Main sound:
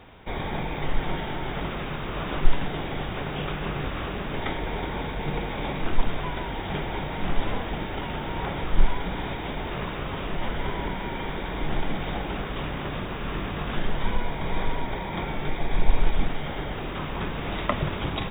mosquito